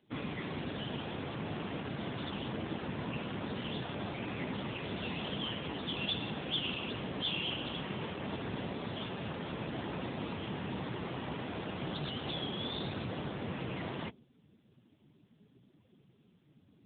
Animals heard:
Black-and-white Warbler, Eastern Wood pewee, Red-eyed Vireo, Rose-breasted Grosbeak, Scarlet Tanager